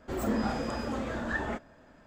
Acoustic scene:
crowded indoor